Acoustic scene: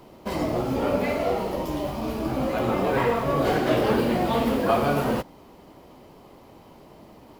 crowded indoor